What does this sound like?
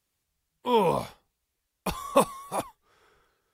Male voice grunting and coughing after being punched or hit